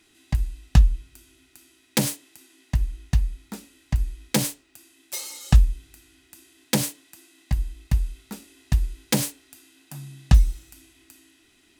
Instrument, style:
drum kit, rock